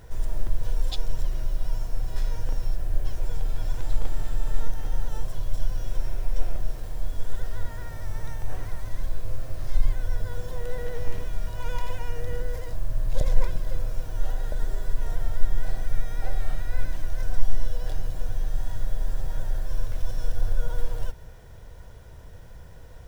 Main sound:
mosquito